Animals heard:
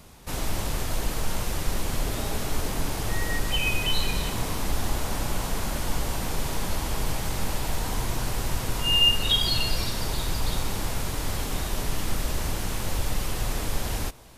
Hermit Thrush, Ovenbird